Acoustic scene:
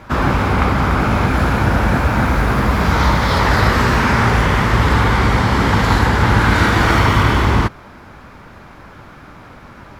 street